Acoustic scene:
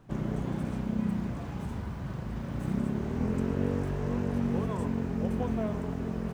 street